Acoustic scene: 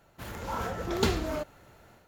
crowded indoor